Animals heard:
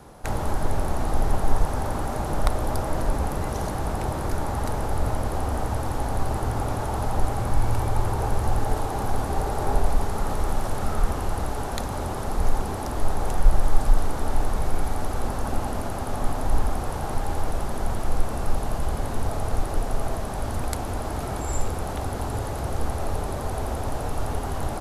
Brown Creeper